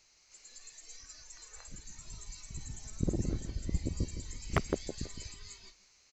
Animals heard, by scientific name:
Tettigettalna argentata